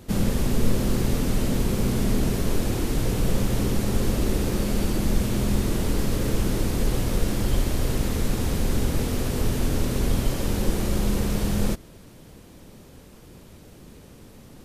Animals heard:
Black-throated Green Warbler, Blue Jay